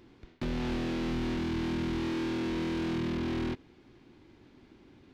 The sound of a live guitar, two pickups with one pickup turned off. Rapidly switching between the one that is off and the one that is on. You know you have heard this technique used before on all the 70's rock albums.